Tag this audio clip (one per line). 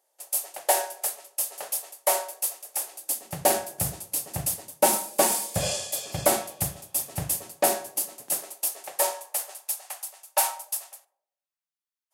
beat
drum
loop
remix
roseanna
toto